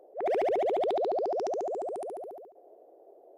magic elevator
game, science-fiction, movie, transfer, warp, video, mechanical, trans, cartoon, animation, space, magic, film, machine